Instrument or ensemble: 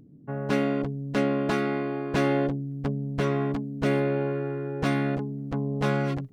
acoustic guitar